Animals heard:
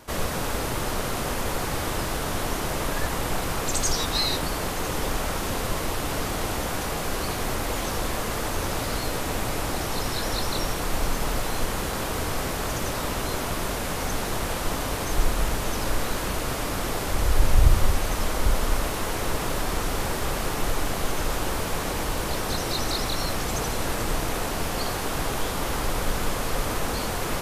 Dusky Flycatcher, MacGillivray's Warbler, Mountain Chickadee, Mountain Quail